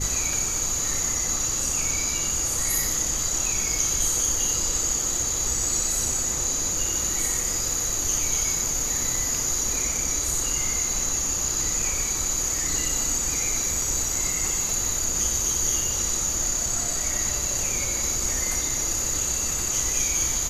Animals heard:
Hauxwell's Thrush, unidentified bird